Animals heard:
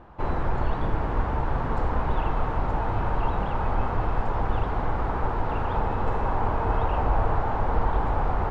Black-throated Blue Warbler, Red-breasted Nuthatch, Red-eyed Vireo